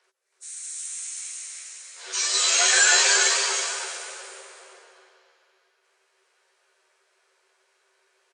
Hydraulic Door WithDecompression
air, Close, Door, hydraulic, machinery, Metal, Open, SciFi